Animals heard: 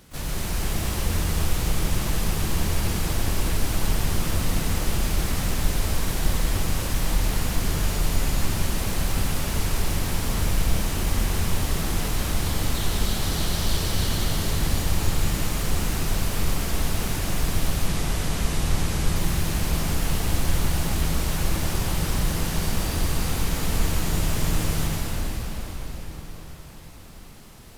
Black-throated Green Warbler, Golden-crowned Kinglet, Ovenbird